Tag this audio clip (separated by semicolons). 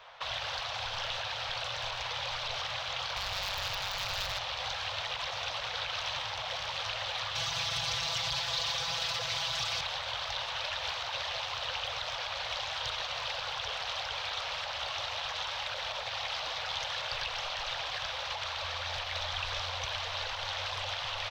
cars; flow; gurgle; river; shallow; stream; water